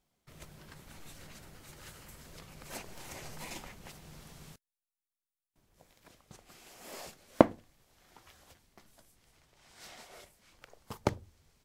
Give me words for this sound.
soil 12d squeakysportshoes onoff
Taking squeaky sport shoes on/off on soil. Recorded with a ZOOM H2 in a basement of a house: a wooden container placed on a carpet filled with soil. Normalized with Audacity.
step, footstep